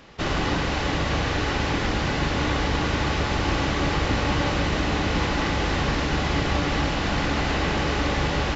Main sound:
fan